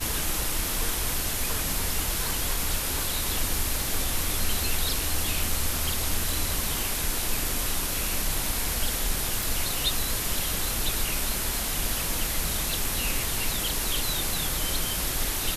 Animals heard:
Eurasian Skylark